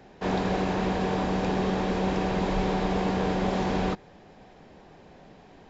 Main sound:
pump